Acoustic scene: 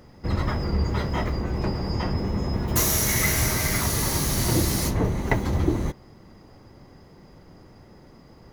bus